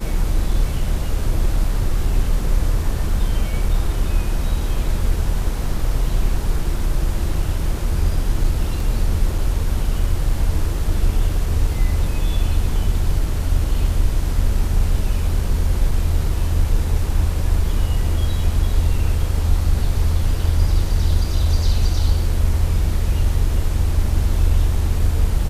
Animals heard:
Hermit Thrush, Ovenbird, Red-eyed Vireo